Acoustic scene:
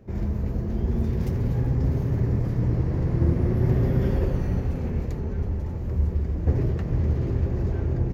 bus